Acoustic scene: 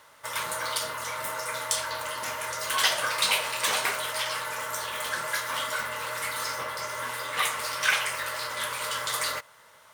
restroom